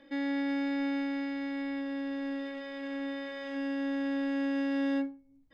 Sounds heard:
bowed string instrument, musical instrument, music